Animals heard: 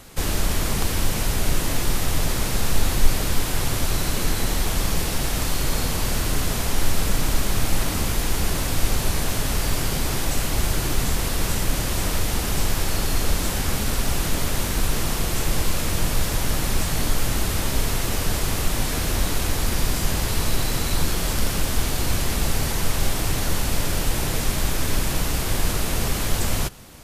Black-throated Green Warbler, Winter Wren